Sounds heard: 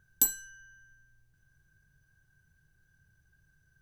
marimba and xylophone, mallet percussion, percussion, musical instrument, music